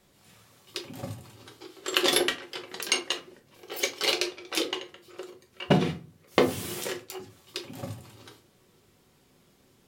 made by Natalia Belyaeva Sapere Aude -taking sword from ritter knight